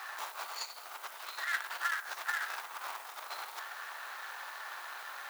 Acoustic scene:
residential area